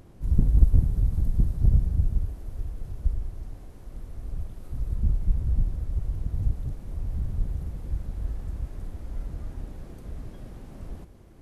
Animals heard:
Canada Goose